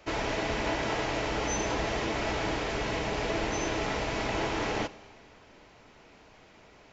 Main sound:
fan